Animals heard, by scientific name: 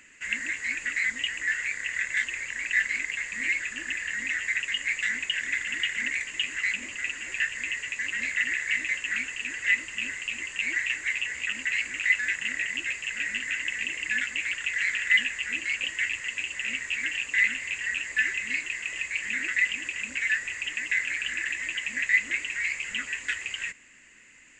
Boana bischoffi, Leptodactylus latrans, Sphaenorhynchus surdus